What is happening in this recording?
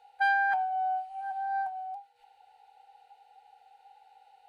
A G-F# trill on the alto sax.
sax, trill, smith, howie